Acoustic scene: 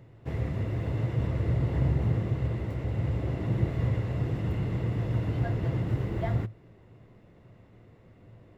subway